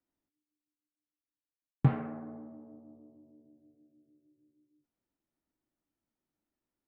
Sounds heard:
drum, percussion, musical instrument, music